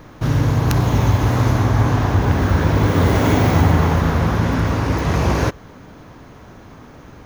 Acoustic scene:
street